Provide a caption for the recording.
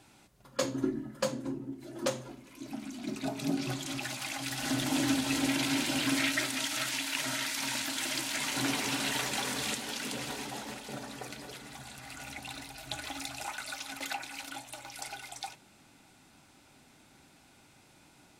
My toilet flushing device recorded with an iPod in the bathroom of my house.